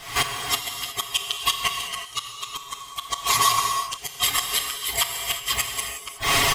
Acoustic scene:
restroom